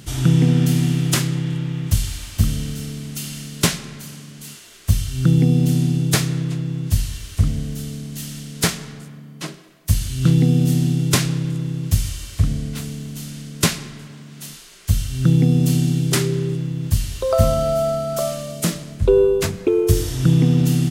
some music i made for an ad, they didn't used